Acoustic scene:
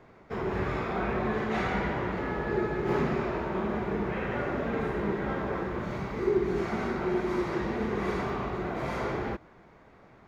restaurant